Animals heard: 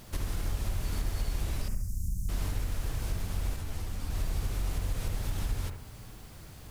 Black-throated Green Warbler, Ovenbird